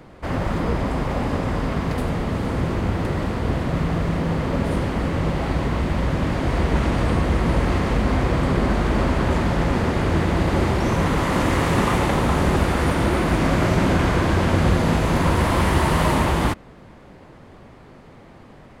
Calle 72 con 5ta - Vehiculos y voces
Grabación en la Calle 72 Kr 5ta Bogotá-Colombia
Sonidos de vehículos, transporte público y voces de peatones a las 07:16 a.m.
Field recording from Calle 72 Kr 5ta Bogotá - Colombia
Vehicles, public transport and pedestrians at 07:16 a.m
bogota, bus, field-recording, peatones, public-transport, voice